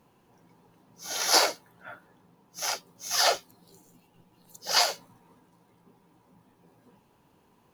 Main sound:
sniff